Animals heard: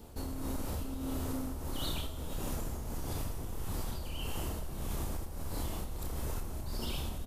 Eastern Wood pewee, Red-eyed Vireo